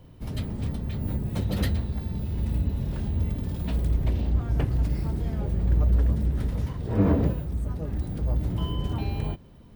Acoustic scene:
bus